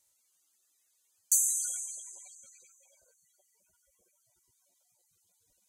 high-hat cadenza
striking top hi-hat independently
cymbal, drone, dry-cymbals, hi-hat, overtones